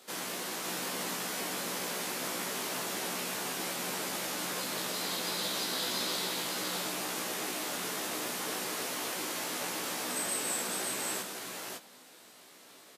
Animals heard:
Golden-crowned Kinglet, Ovenbird